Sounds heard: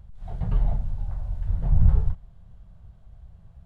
subway and metro and underground, rail transport, vehicle